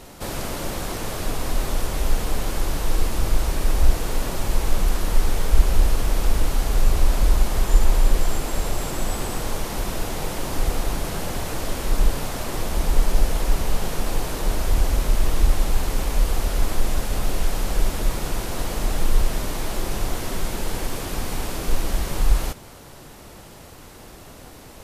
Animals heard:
Golden-crowned Kinglet